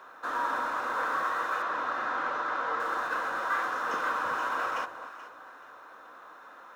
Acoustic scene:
park